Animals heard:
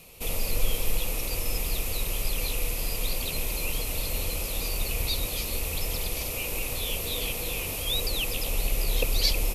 Eurasian Skylark, Hawaii Amakihi